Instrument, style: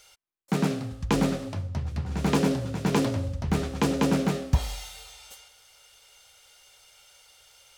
drum kit, soul